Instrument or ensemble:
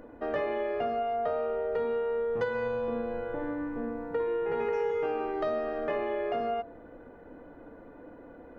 solo piano